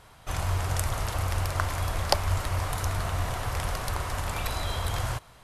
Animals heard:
Wood Thrush